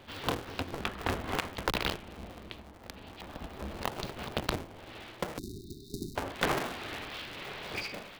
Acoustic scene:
elevator